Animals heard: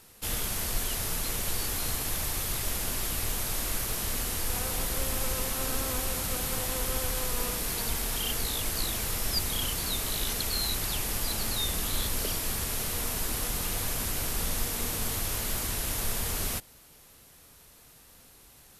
Eurasian Skylark